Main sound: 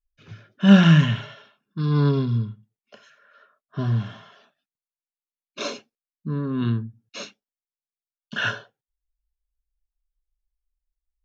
sigh